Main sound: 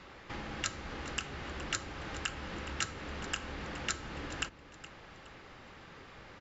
valve